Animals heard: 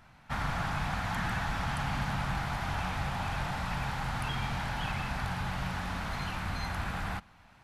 American Robin, Blue Jay